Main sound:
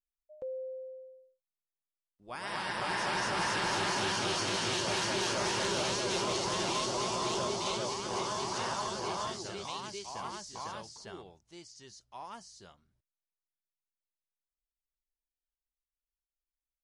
speech